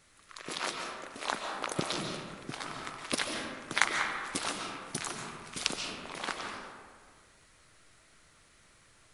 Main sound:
footsteps